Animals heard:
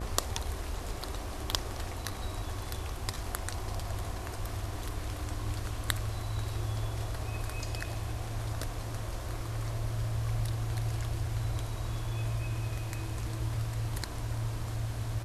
Black-capped Chickadee, Tufted Titmouse